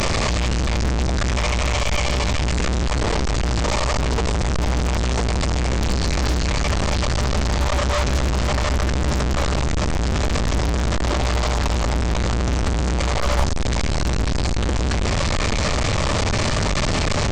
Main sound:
mosquito